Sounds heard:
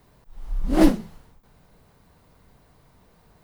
whoosh and swoosh and swish